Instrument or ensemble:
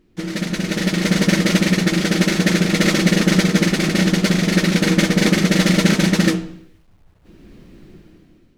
snare drum